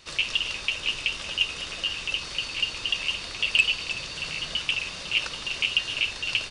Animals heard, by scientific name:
Elachistocleis bicolor, Sphaenorhynchus surdus